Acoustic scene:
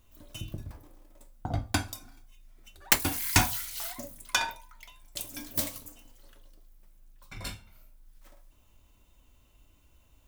kitchen